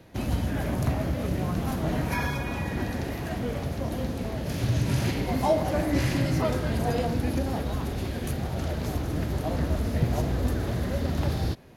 Council House Steps
Weekday evening on the steps of Nottingham Council House looking out onto Old Market Square, late November. Plenty of people still around, distant traffic and tram noises too. Recorded using Voice Recorder Pro on a Samsung Galaxy S8 smartphone and edited in Adobe Audition.
people, ambience, urban, city, town, central, traffic, street, tram